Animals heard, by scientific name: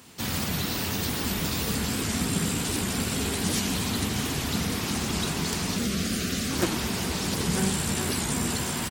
Tettigonia cantans